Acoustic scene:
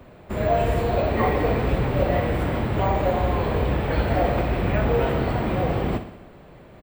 subway station